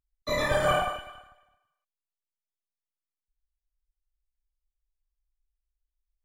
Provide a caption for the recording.
I used FL Studio 11 to create this effect, I filter the sound with Gross Beat plugins.
computer, digital, fx, sound-design, robotic, sound-effect, lo-fi, game, electric